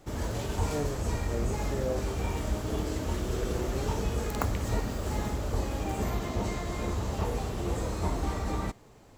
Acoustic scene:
crowded indoor